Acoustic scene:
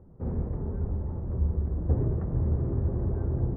bus